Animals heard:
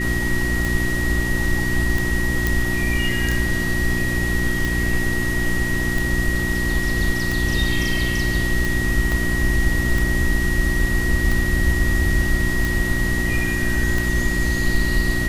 Black-and-white Warbler, Ovenbird, Pine Warbler, Wood Thrush